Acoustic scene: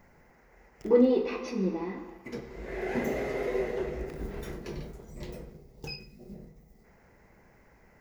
elevator